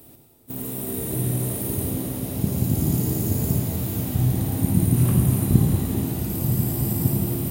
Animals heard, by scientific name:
Chorthippus biguttulus